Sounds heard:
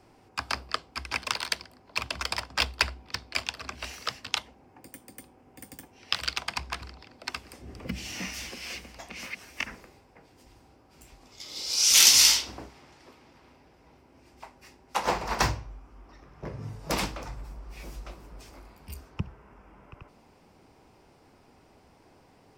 keyboard typing, window open close